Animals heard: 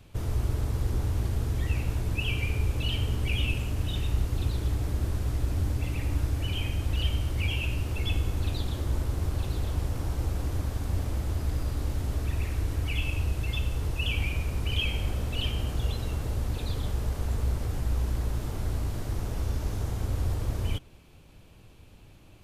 American Robin